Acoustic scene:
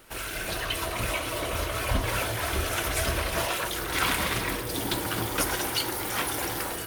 kitchen